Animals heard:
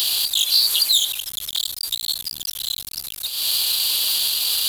Eurasian Skylark